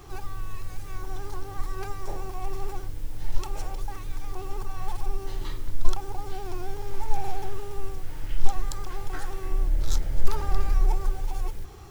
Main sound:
mosquito